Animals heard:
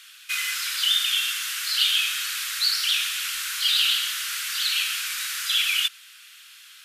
Red-eyed Vireo, Wood Thrush